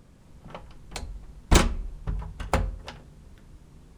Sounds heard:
slam, door, domestic sounds and home sounds